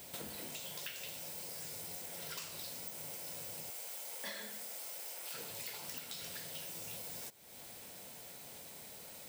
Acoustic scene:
restroom